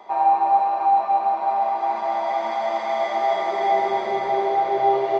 Ambient Wave 7
This sound or sounds was created through the help of VST's, time shifting, parametric EQ, cutting, sampling, layering and many other methods of sound manipulation.
Any amount donated is greatly appreciated and words can't show how much I appreciate you. Thank you for reading.
abcel, awesome, beautiful, chords, cool, cuts, edits, extreme, game, loading, long, longer, loop, loud, lovely, music, pauls, processed, project, reverb, reverbed, samples, screen, sounds, stretched